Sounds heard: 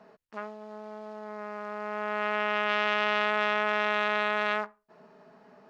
trumpet, brass instrument, musical instrument, music